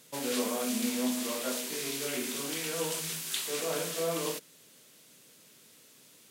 20110804 shower.singing.20
while having shower Santi sings a popular Spanish tune. PCM M10 recorder with internal mics
bathroom, male, shower, spanish, voice